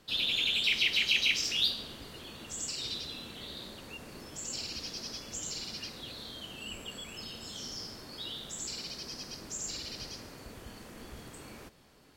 Ambiance in a forest in France, Gers.wind in the trees, many birds, distant streams.Recorded A/B with 2 cardioid microphones schoeps cmc6 through SQN4S mixer on a Fostex PD4.